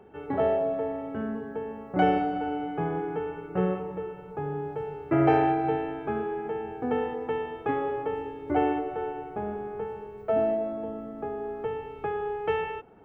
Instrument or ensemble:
solo piano